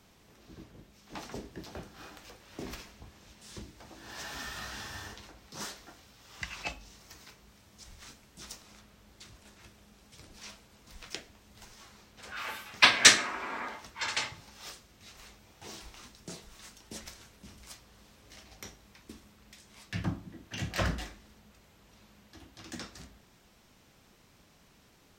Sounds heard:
footsteps